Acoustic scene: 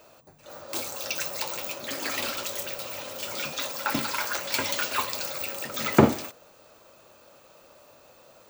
kitchen